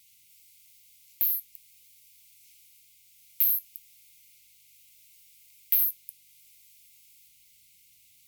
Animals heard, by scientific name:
Isophya rhodopensis